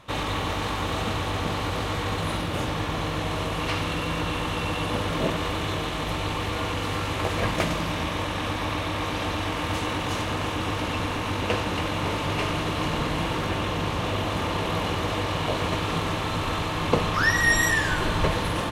Garbage truck is emptying a mixed waste-container (2)
The noise making by a Garbage Truck (2013, Russia)